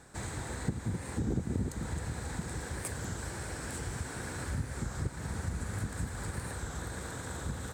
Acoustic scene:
street